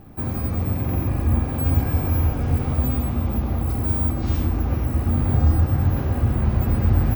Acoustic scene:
bus